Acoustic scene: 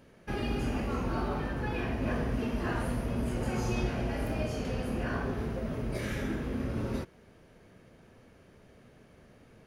subway station